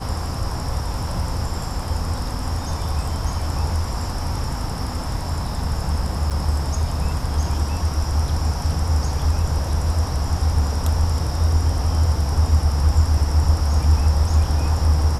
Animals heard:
Black-capped Chickadee